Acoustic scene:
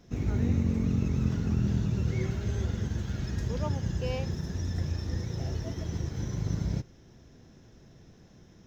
residential area